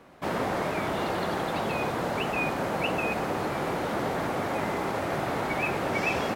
Song-Thrush
Song thrush singing on a windy morning.
birds, bird-song, dawn, field-recording, song-thrush